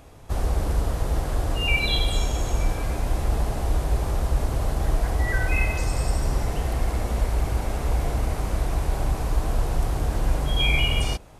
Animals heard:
Wood Thrush